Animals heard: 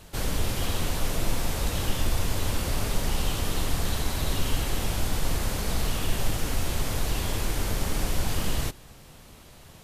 Ovenbird, Red-eyed Vireo